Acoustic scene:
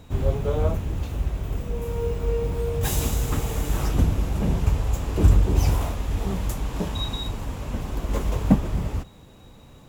bus